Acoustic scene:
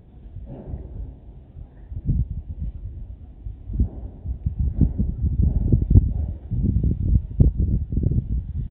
residential area